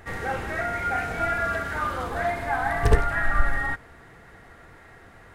ice cream truck in Hermosillo Sonora México \ Carrito de las nieves\ Helados